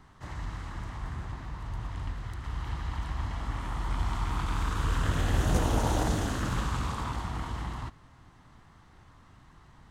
Cars passing the Microphone from side to side on a wet cobblestone street. Raindrops are audible close to microphone, city noise in the background.
Recorded with a ~30cm AB pair of Neumann KM183 Microphones on a Zoom H4.